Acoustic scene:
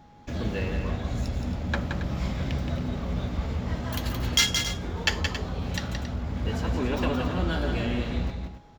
restaurant